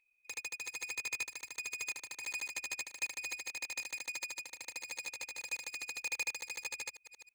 Sci-fi Gun Shot - Maths } Macro-Osc Mutable Inst. Braids
gun shot maths macro oscillator mutable braids instrument make noise sounds environment natural surrounding field-recording ambient ambience noise scrub sci fi
fi, gun, surrounding, macro, make, ambience, sci, oscillator, braids, environment, instrument, sounds, shot, natural, field-recording, noise, ambient, scrub, maths, mutable